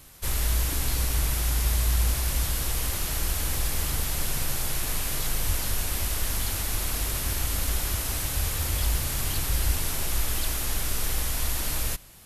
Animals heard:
Hawaii Amakihi, House Finch